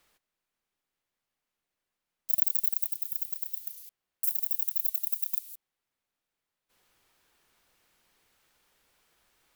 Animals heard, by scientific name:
Odontura glabricauda